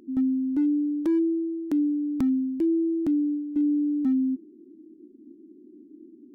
"Au Clair de la Lune"